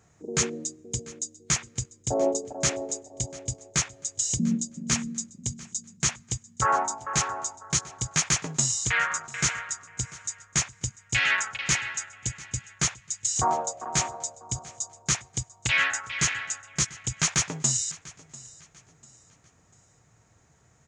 Minor-chord-synth-loop
electro, lofi